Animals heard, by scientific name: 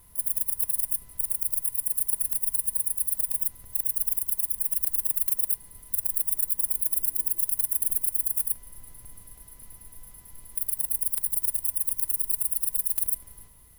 Tettigonia viridissima